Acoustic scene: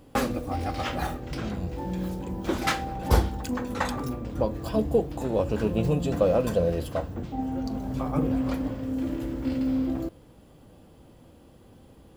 restaurant